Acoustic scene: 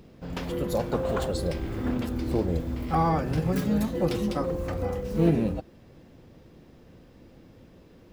restaurant